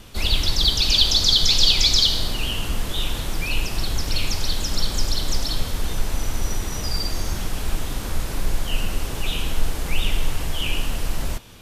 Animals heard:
Black-throated Green Warbler, Ovenbird, Scarlet Tanager